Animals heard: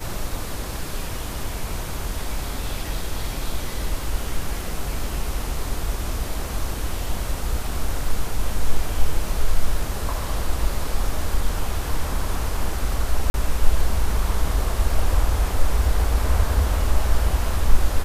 Ovenbird